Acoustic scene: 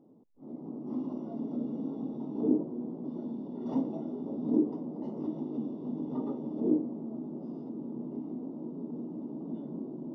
subway